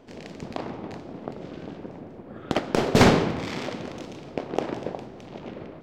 New Year fireworks from Tbilisi 23:59
sky, Tbilisi